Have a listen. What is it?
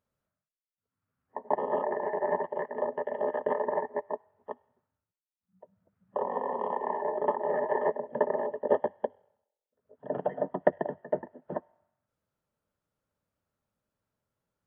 Slow wooden creaks x5
A recording of a frog noisemaker much like this one with the pitch lowered and some subtle reverb added.
Suitable for old houses or wooden ships creaking.